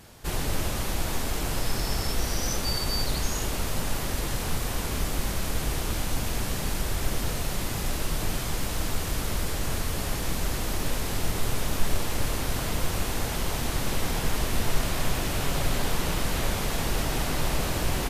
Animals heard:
Black-throated Green Warbler